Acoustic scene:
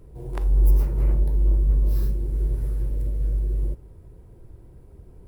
elevator